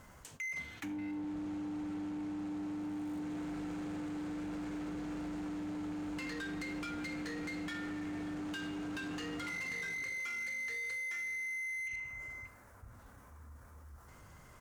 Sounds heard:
microwave, phone ringing